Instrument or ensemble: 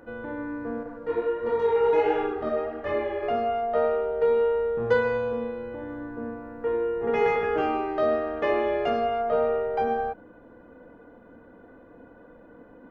solo piano